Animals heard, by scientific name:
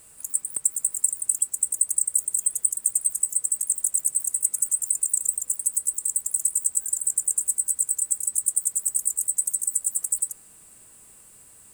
Decticus albifrons